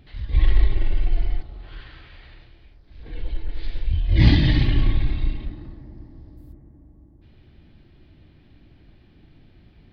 Kong Roar complete
A monster roar I was inspired to do after watching the new Kong movie.
Scary, Slow, Fantasy, Alien, Monster, Large, Snarl, Creature, Horror, Kong, Roar, Zombie, Scream, Growl, Animal